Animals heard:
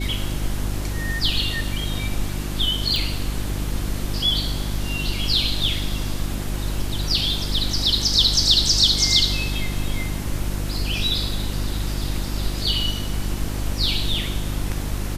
Hermit Thrush, Ovenbird, Red-eyed Vireo